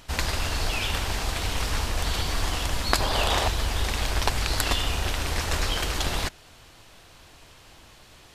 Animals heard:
Eastern Wood pewee, Red-eyed Vireo